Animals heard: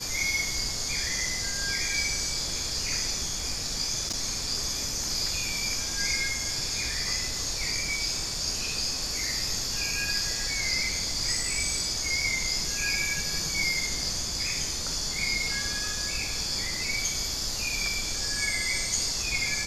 Black-faced Antthrush, Hauxwell's Thrush, Little Tinamou, Screaming Piha, unidentified bird